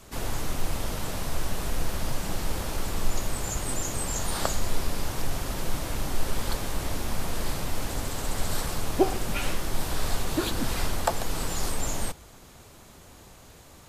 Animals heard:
Blackburnian Warbler